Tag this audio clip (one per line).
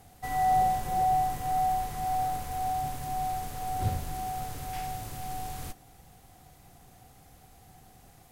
bell
campane
monastery
temple
tibet